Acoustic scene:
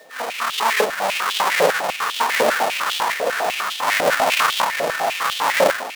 crowded indoor